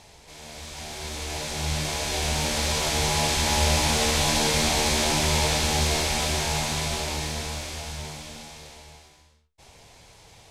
Buzzsaw Addiction
Noisy Pad sound, similar to that of a saw.
pad, single-hit, edison